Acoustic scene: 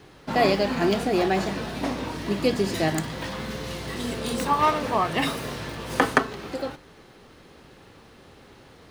restaurant